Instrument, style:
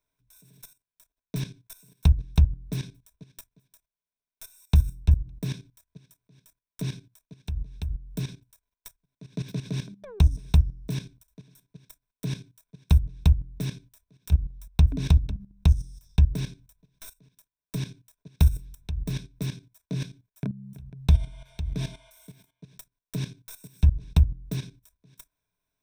drum kit, rock